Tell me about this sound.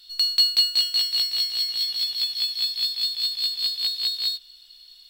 Sounds like metal orbs tied to a string clacking against each other and sounding less and less percussive the less they hit.
Created using Chiptone by clicking the randomize button.